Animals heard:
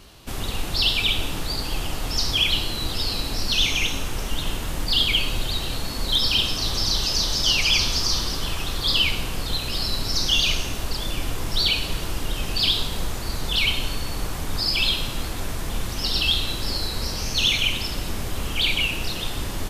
Black-throated Blue Warbler, Eastern Wood pewee, Ovenbird, Red-eyed Vireo